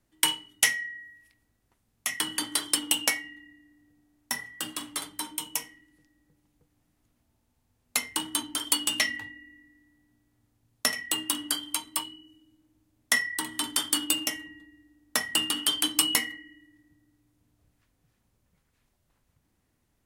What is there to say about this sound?
Brass Headboard
Striking a long plastic shoehorn along an old headboard made of wide brass pipes. Produces an ascending and descending sequence of notes.
brass-pipe, musical, pipes, strike, tones